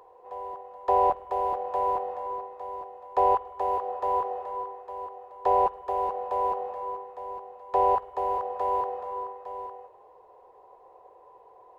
Short tune I made while messing around with music for podcasting. All made in ProTools.